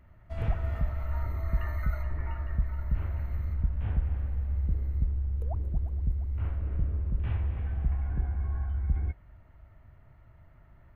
This is my Ambient loop for my college work